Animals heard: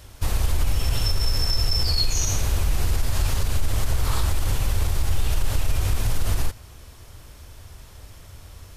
Black-throated Green Warbler, Red-eyed Vireo